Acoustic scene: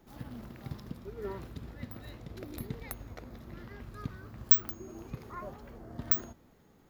park